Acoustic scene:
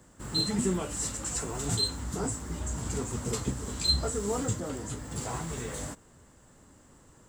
bus